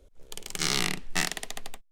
Bench Creak 2
Sound of an old wooden bench creaking
Wooden, Bench